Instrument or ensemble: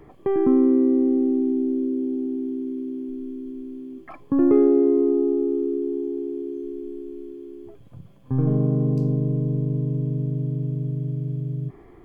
electric guitar